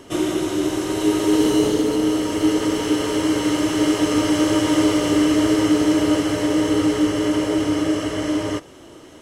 Just some examples of processed breaths from pack "whispers, breath, wind". This is a compilation of granular timestretched versions of the breath-samples.